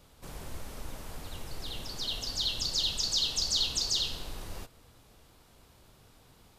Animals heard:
Ovenbird